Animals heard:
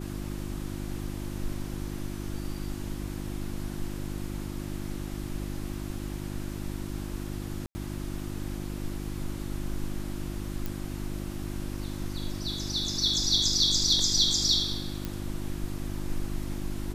Black-throated Green Warbler, Ovenbird